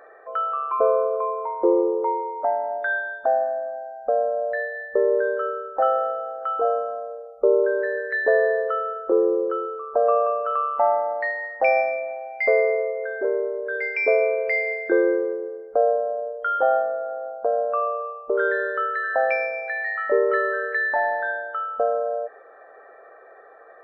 s chimes random
Chime sounds by my Casio synth. Random chords & melody.
Tempo isn’t accurate.
chords, loop, bells, chime, random, ding, melody, chimes